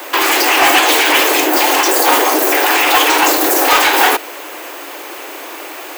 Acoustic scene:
kitchen